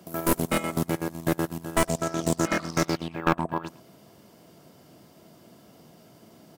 an arp loop created without utilizing Reason's Matrix module. all notes were step-written directly to the sequencer. 3 Malstrom synths were used to create this sound.
electronica, loop, synth